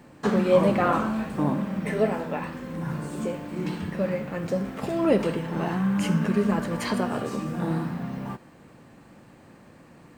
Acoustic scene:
crowded indoor